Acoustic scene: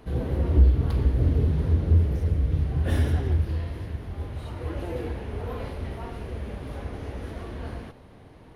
subway station